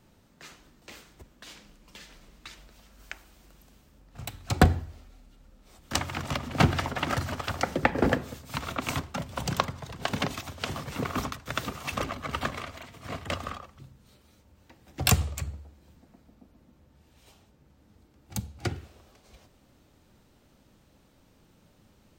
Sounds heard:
footsteps, wardrobe drawer open close